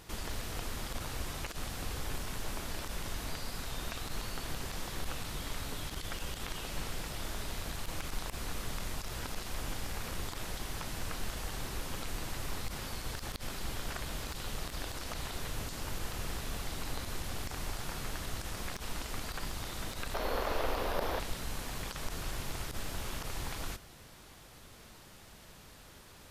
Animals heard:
Eastern Wood pewee, Veery